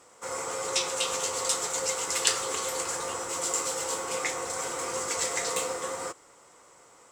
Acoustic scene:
restroom